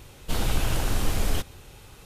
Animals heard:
Red-eyed Vireo